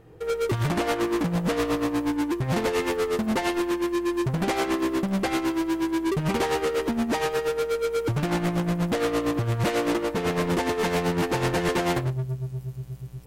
piano+synth2
July 19, 2019. Audacity + Arturia Minibrute + Yamaha Clavinova. With a weird filter and a cool vibe. Enjoy.
analog, clavinova, funny, yamaha, piano, arturia, synthesizer, minibrute, loop, fun, digital, electronic